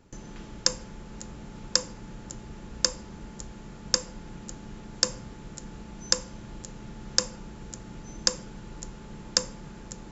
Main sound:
valve